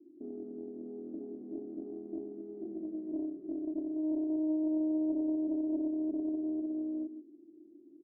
This sound was recorded at some point in 2012, possibly earlier, using the iPad app AniMoog, a Roland 550W Keyboard Amp, the DM1 App for the iPad, an M-Audio PreAmp, and MultiTrack Recording Software: Sonar 6 Studio.